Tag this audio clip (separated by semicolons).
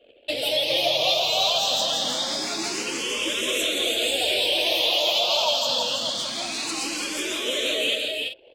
walla; spanish; cuban; shout; crowd; men; exterior; baseball; yell